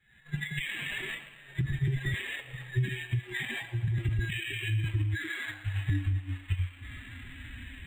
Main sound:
sniff